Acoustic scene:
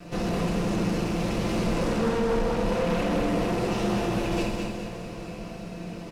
cafe